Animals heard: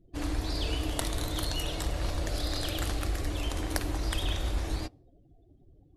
Eastern Wood-Pewee, Red-eyed Vireo